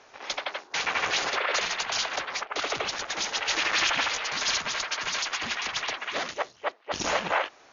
big bug bent